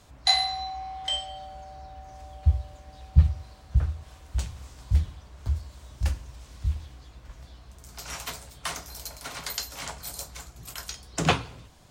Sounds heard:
bell ringing, door open close, footsteps, keychain